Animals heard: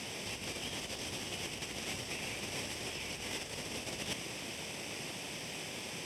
Cassin's Vireo, Orange-crowned Warbler